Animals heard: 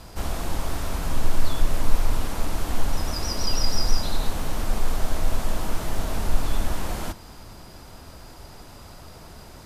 Blue-headed Vireo, Yellow-rumped Warbler